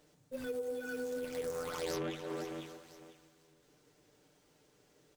HITS & DRONES 09
broadcasting, Fx, Sound